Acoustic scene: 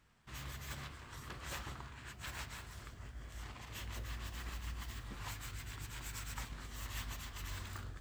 kitchen